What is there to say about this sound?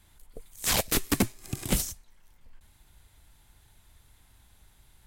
duct tape being pulled